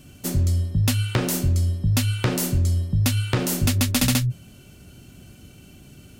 Rock Hard
A Rock Loop Recorded at 220Bpm.
drum, rock, bass